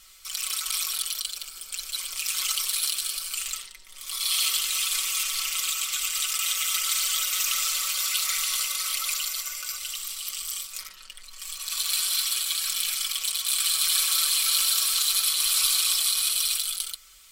rain stick
soft and slow rain
I used this sound in the production of the album NEXT.
percussion, rain, rainstick, slow, soft, weather